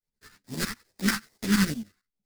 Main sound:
throat clearing